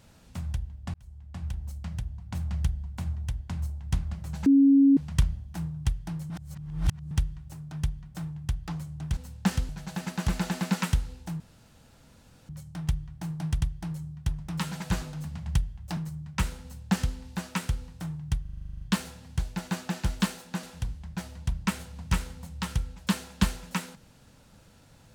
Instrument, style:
drum kit, jazz